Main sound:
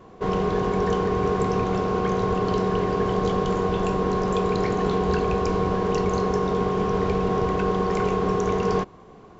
pump